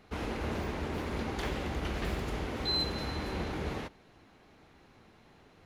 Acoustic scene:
subway station